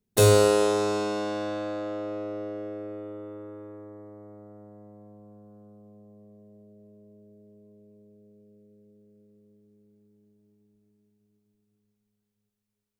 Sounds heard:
keyboard (musical), musical instrument, music